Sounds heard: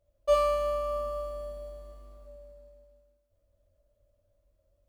acoustic guitar, guitar, plucked string instrument, musical instrument, music